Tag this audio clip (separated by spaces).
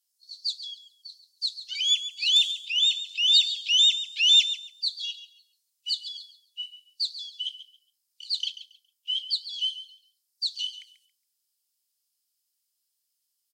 birdsong field-recording